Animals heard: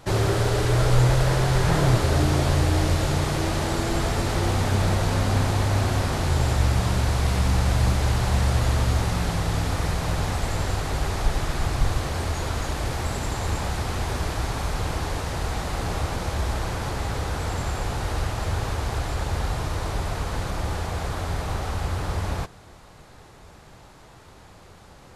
Black-capped Chickadee